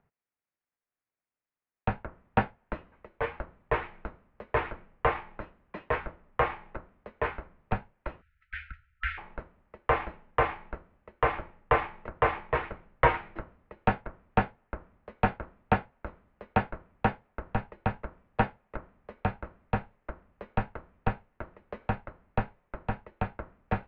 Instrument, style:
drum kit, latin